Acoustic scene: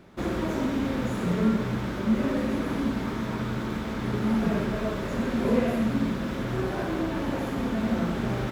cafe